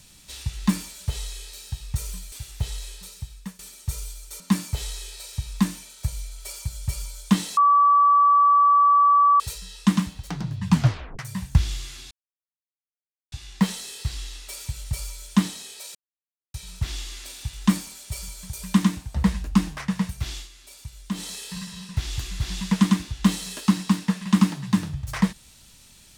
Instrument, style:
drum kit, hiphop